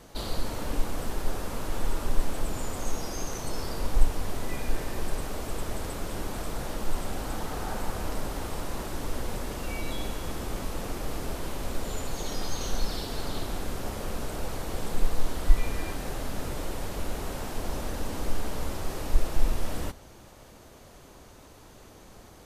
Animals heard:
Brown Creeper, Ovenbird, Pine Warbler, Wood Thrush